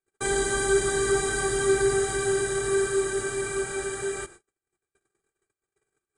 LAYERS 021 - N-Dimensional Parallel Space-80
LAYERS 021 - N-Dimensional Parallel Space is an extensive multisample packages where all the keys of the keyboard were sampled totalling 128 samples. Also normalisation was applied to each sample. I layered the following: a pad from NI Absynth, a high frequency resonance from NI FM8, a soundscape from NI Kontakt and a synth from Camel Alchemy. All sounds were self created and convoluted in several way (separately and mixed down). The result is a cinematic soundscape from out space. Very suitable for soundtracks or installations.
cinematic, divine, multisample, pad, soundscape, space